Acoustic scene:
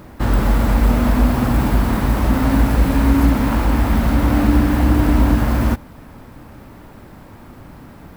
street